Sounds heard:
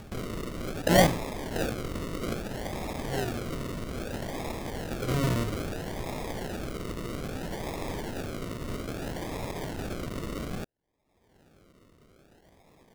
cough, respiratory sounds